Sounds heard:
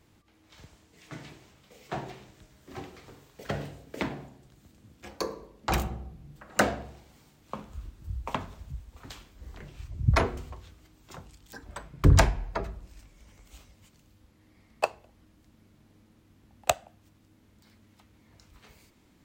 door open close, footsteps, light switch